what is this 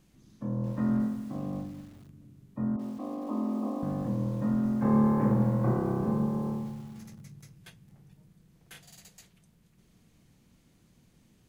Me hitting random keys on a piano